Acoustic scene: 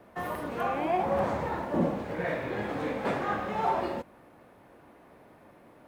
restaurant